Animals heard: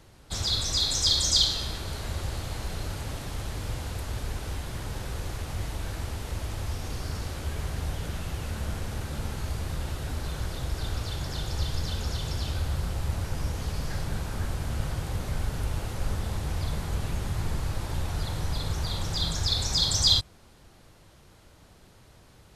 Ovenbird